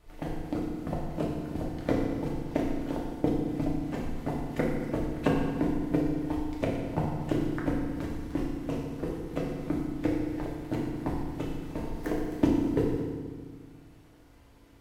Footsteps Mountain Boots Rock Sprint Sequence Mono
Footsteps Sprint on Rock - Mountain Boots.
Gear : Rode NTG4+
field-recording, sprint, rock, boots, steps, stone, footsteps, rodeNTG4